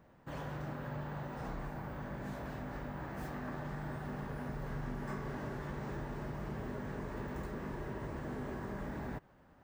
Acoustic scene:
elevator